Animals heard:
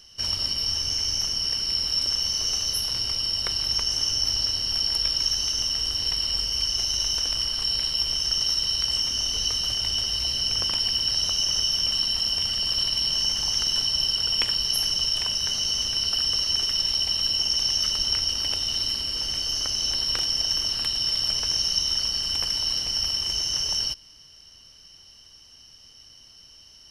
White-eared Ground-Sparrow